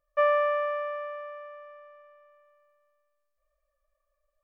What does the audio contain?
011-JEN Pianotone -D5
Jen Pianotone 600 was an Electronic Piano from the late 70s . VOX built a same-sounding instrument. Presets: Bass,Piano and Harpsichord. It had five octaves and no touch sensivity. I sampled the pianovoice.